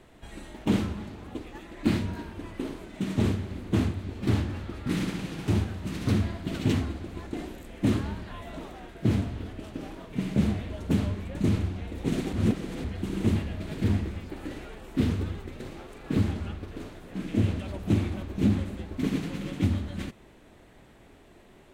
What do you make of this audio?
drums.parade
binaural recording of drums during a street parade. Voices. Recorded with in-ear Soundman OKM mikes. Processed with a hardlimiter at -0.5/+2dB / grabacion binaural de tambores en un desfile
band, binaural, field-recording, parade, sevilla, streetnoise